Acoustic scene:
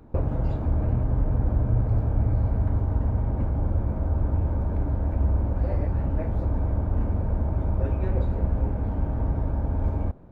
bus